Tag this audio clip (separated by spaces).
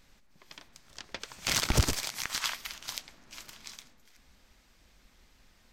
UPF-CS12 rubish paper